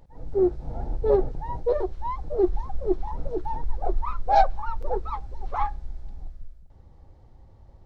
wipe glass window - clean
The sound a cloth makes when you're cleaning glass. Simple as that. I think I recorded this with my Zoom H4